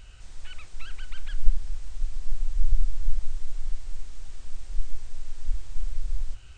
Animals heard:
Band-rumped Storm-Petrel